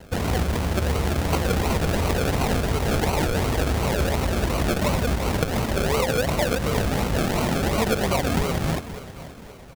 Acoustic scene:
park